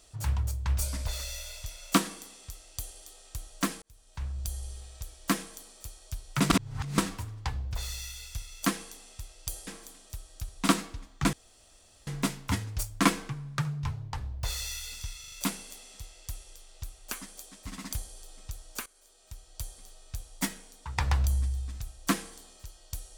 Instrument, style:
drum kit, blues